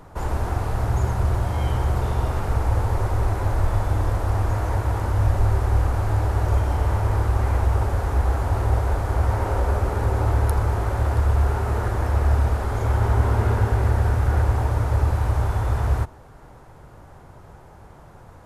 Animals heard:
Black-capped Chickadee, Blue Jay